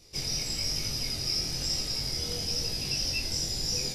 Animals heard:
Black-billed Thrush, Great Antshrike, Undulated Tinamou, White-winged Becard